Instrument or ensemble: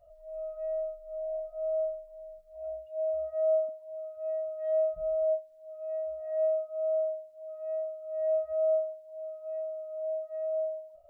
wine glasses